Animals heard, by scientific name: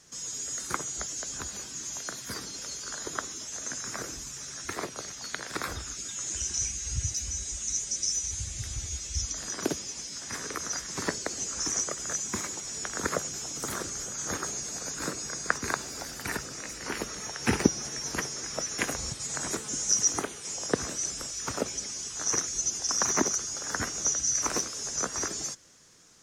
Thopha saccata